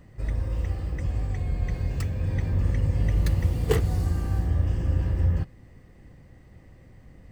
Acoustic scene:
car